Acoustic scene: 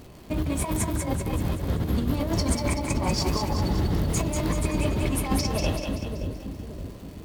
subway